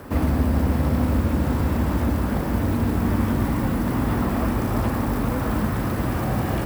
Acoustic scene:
street